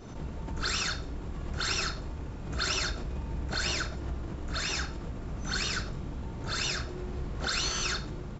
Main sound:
slide rail